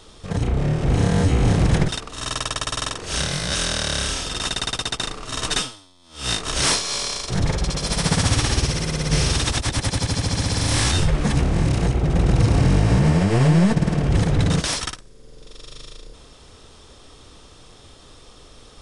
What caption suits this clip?
This is a processed waveform of an engine. I made it with fruity loops granulizer. Enjoy :)